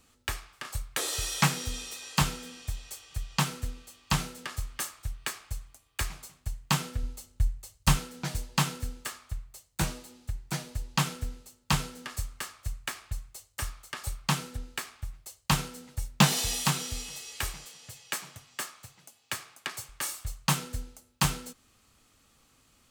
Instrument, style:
drum kit, reggae